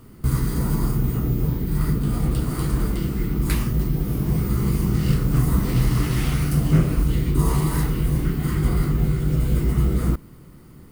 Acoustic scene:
elevator